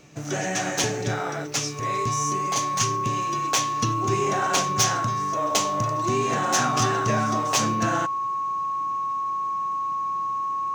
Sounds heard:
acoustic guitar, drum, human voice, percussion, musical instrument, music, guitar, plucked string instrument